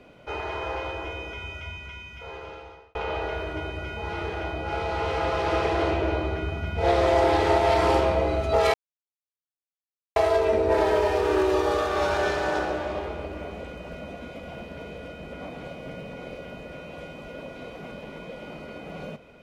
short train close
Short passenger train approaches & passes @ close distance. Recorded w/ internals, in XY, on a Sony D-50.
field-recording, industry, train, whistle